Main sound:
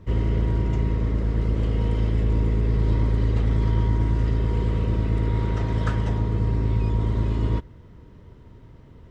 ship or boat